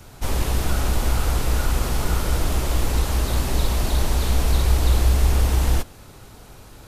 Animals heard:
American Crow, Ovenbird